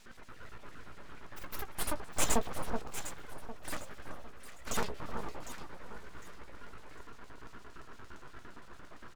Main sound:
sneeze